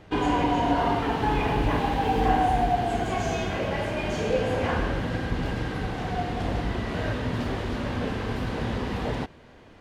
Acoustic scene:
subway station